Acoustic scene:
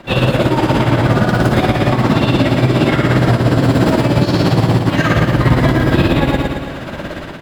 subway station